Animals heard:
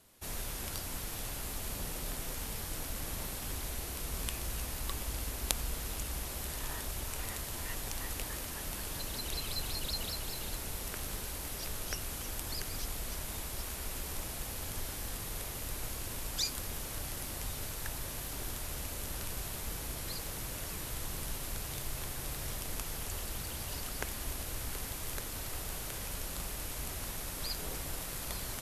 Erckel's Francolin, Hawaii Amakihi